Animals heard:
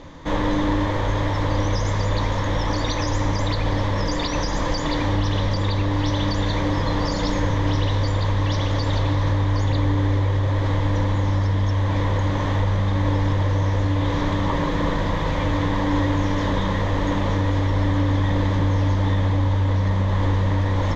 Cabanis's Wren